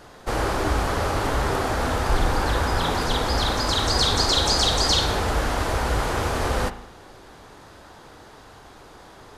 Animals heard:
Ovenbird